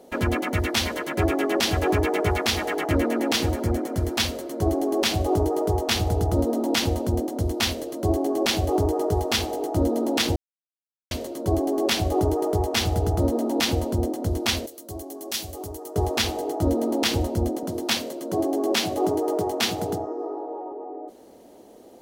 fun dancetrack
Simple little dance track I created with reason. The water sound in the beginning I got from another user on this site. All the other sounds are from reason software.
dance, chill, simple, fun